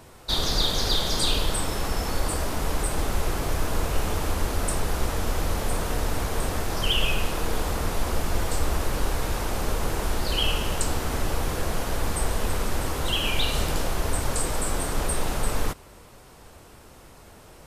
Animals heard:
Black-throated Green Warbler, Eastern Chipmunk, Ovenbird, Red-eyed Vireo